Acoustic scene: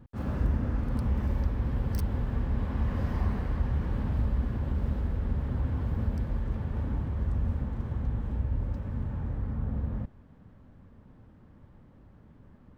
car